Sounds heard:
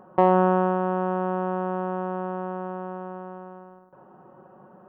keyboard (musical), musical instrument, music